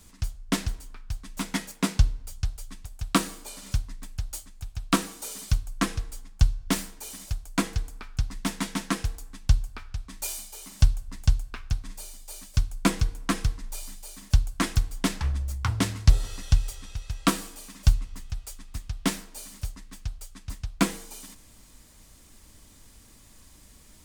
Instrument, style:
drum kit, rock